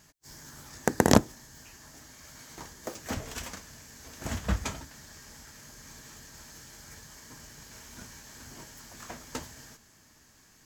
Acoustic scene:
kitchen